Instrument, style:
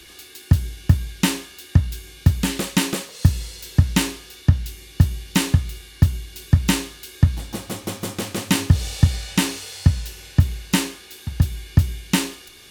drum kit, rock